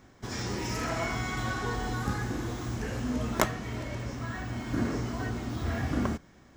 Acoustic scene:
cafe